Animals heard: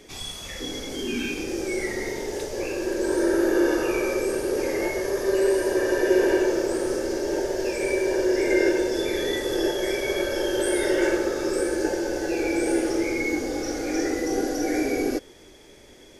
Amazonian Grosbeak, Hauxwell's Thrush